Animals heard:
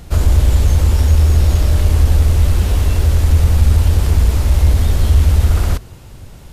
Black-and-white Warbler, Downy Woodpecker, Red-eyed Vireo